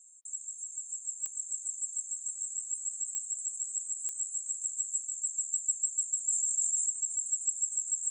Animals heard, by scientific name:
Allonemobius tinnulus